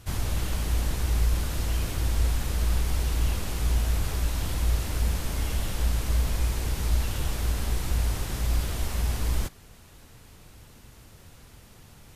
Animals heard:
Red-eyed Vireo